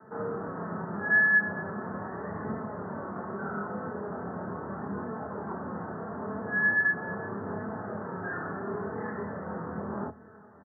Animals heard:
Black-billed Thrush, Boat-billed Flycatcher, Buff-throated Saltator, Russet-backed Oropendola, Thrush-like Wren, Undulated Tinamou